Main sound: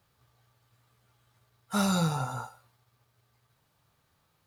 sigh